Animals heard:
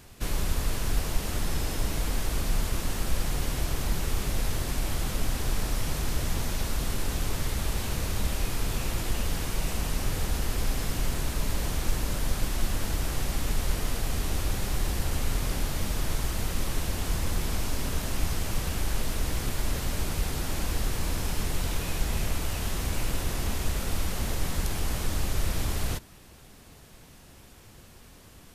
Black-throated Green Warbler, Scarlet Tanager